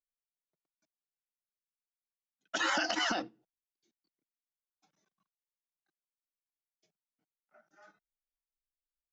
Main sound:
cough